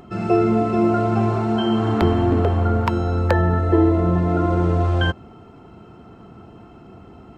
Drops, track with nice and warm sound. It can be perfectly used in cinematic projects. Warm and sad pad. Plugins Sylenth 1, Massive, Zebra 2. BPM 70. Ableton 9. 8 Midi Channels. You will have fun.
Music & Project Files: DOWNLOAD
ambient, atmospheric, chill, chillout, classical, deep, downtempo, drone, electronic, emotional, experimental, instrumental, melodic, music, piano, relax, space